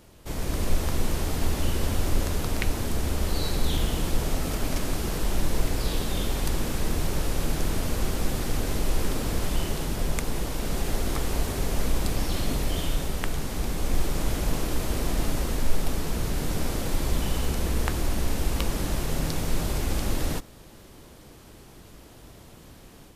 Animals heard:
Blue-headed Vireo